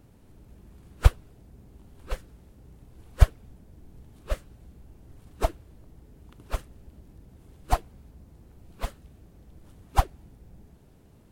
Series of whooshes recorded outdoors with two different small branches. The first, roughly half, is a deeper thumping whoosh and the latter half is a higher pitch one with a whine in some spots.